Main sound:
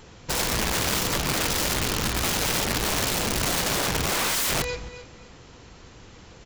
slide rail